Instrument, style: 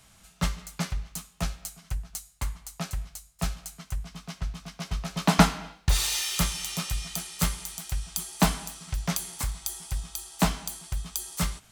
drum kit, dance